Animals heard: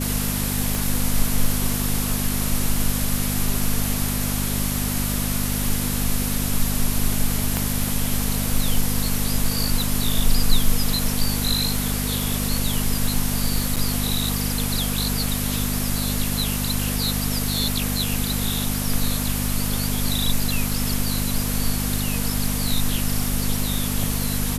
Eurasian Skylark